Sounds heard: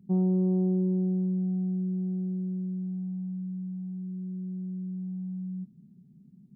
bass guitar, guitar, plucked string instrument, musical instrument, music